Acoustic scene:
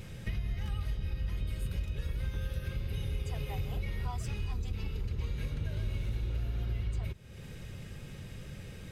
car